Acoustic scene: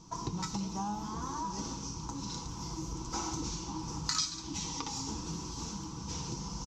restaurant